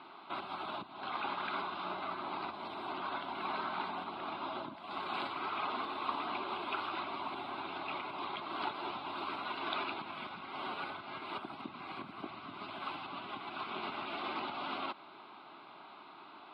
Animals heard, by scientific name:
Birrima castanea